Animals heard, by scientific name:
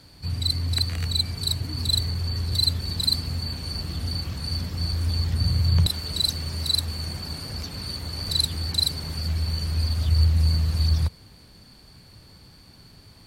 Gryllus campestris